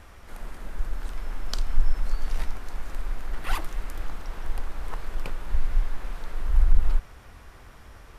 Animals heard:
Black-throated Green Warbler